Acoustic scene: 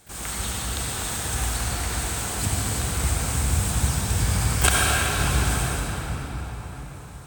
park